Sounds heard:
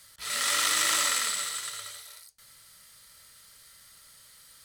engine starting, engine